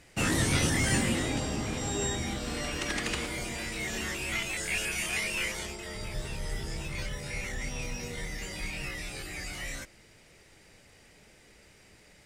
waroftheWorlds2anthem
War of the Worlds ( my version) aliens attacking America it sounds like America loses. features sounds by:
aliens, anthem, bombs, natl, sounds, space, war